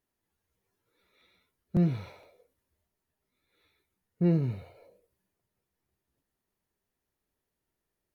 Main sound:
sigh